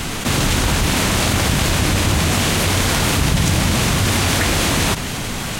rain porch light medium heavy
heavy, light, medium, porch, rain